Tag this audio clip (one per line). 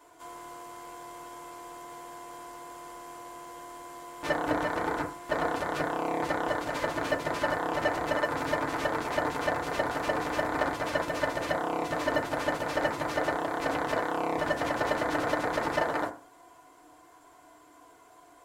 buzz
coil
field-recording
pickup
electro
telephone
magnetic
bleep